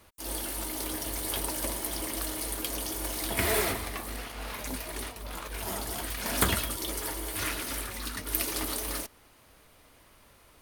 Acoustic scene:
kitchen